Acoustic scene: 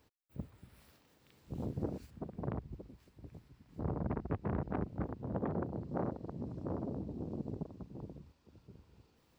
street